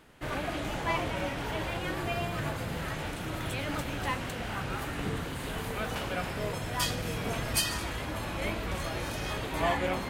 LS 34213 PH QuiapoWalk
Walking in Quiapo, Manila, Philippines. (binaural, please use headset for 3D effect).
I made this binaural audio recording while I was walking in a street of Quiapo (Manila, Philippines), going to the church where we can see the famous statue of the Black Nazareno. (The Black Nazareno is a Statue of Jesus Christ venerated by many Filipino people for its miraculous power)
At the beginning of the file, I’m walking in the street and you can hear many sellers around (very interesting soundscape according to me), and at the end of the recording, I’m arriving in the church where is located the Black Nazareno.
Recorded in January 2019 with an Olympus LS-3 and Soundman OKM I binaural microphones (version 2018).
Fade in/out and high pass filter at 80Hz -6dB/oct applied in Audacity.